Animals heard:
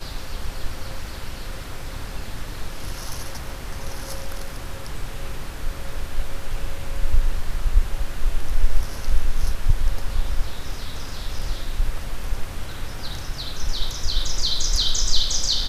Ovenbird